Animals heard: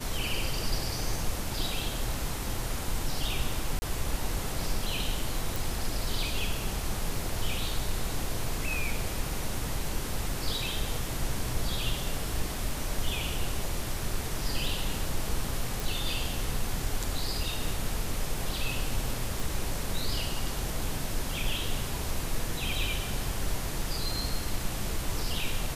Black-throated Blue Warbler, Broad-winged Hawk, Great Crested Flycatcher, Red-eyed Vireo